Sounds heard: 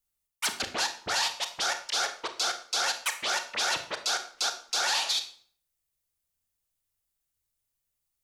scratching (performance technique), musical instrument, music